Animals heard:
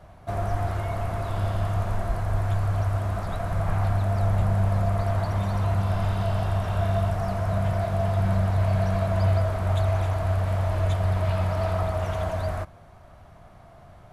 American Goldfinch, Common Grackle, Red-winged Blackbird